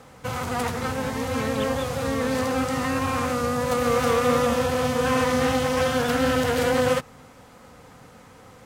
buzz of solitary bees foraging on a blooming Echium plant. Recorded near Puebla de Sanabria (Zamora, NW Spain) with two Primo EM172 capsules, FEL Microphone Amplifier BMA2, PCM-M10 recorder
bees, blossom, buzzing, flowering, Spain